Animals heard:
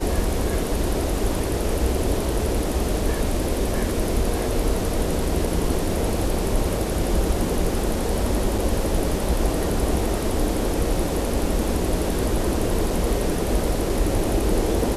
White-breasted Nuthatch